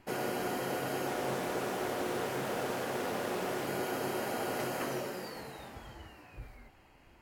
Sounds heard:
vacuum cleaner